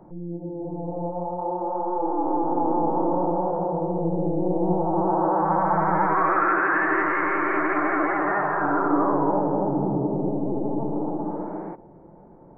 Flying saucer swoops, hovers, zooms away. Like all the files in the
Saucer Sounds sample pack, this is generated by passing a 3-operator FM
synth signal through a cheesy all-pass reverb section and a sweeping formants section, with vibrato and portamento thrown in to complete the horror. Can be looped from 5.002789 to 9.998209 seconds.